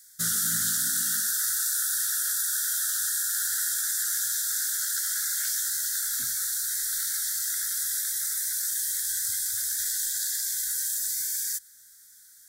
Sounds of an alka-seltzer (or other frizzing product) dropped in a glass of water and fizzling. Sound recorded with a Shure CM52 microphone and an iTrack Solo USB interface.